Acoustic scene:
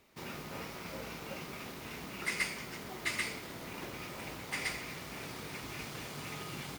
park